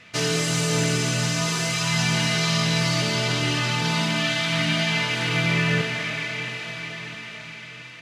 A sound of a synthesizer recently I got. I think it's more powerful than Xfer Serum.